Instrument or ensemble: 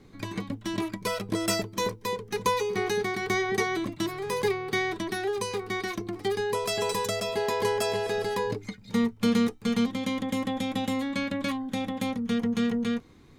acoustic guitar